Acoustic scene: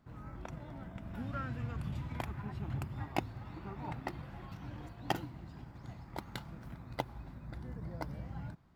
park